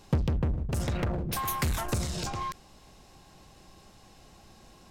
100 Phunkd Drums 02
bit, crushed, digital, dirty, drums, synth